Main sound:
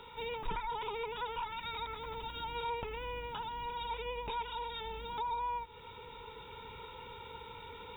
mosquito